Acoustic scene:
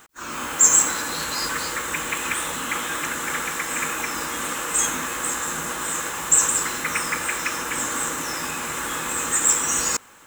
park